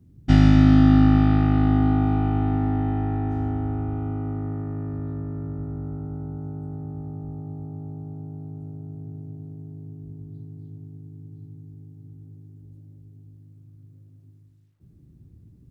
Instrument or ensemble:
harpsichord